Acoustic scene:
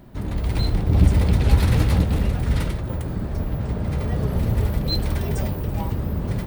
bus